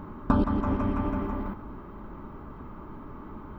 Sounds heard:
organ, keyboard (musical), musical instrument, music